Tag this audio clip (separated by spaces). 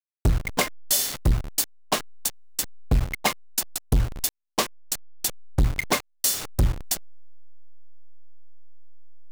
090 14 A Bmin Modern Reggae Roots Samples